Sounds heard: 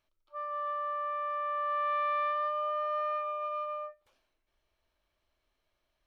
wind instrument and woodwind instrument, musical instrument, music